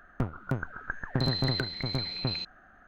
tweaknology rising-up02
made with black retangle (Reaktor ensemble) this is part of a pack of short cuts from the same session
noise, glitch, cyborg, mutant, computer, effect, transformers, soundesign, robot, analog, lab, fx, sci-fi, digital, hi-tech, soundeffect, electro